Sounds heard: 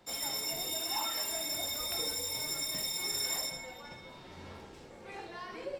bell